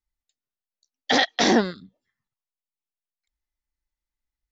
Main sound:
throat clearing